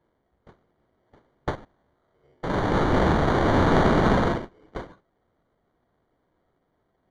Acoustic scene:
restroom